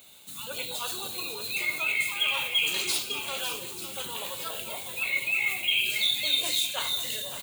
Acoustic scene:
park